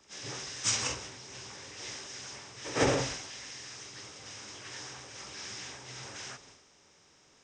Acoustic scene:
kitchen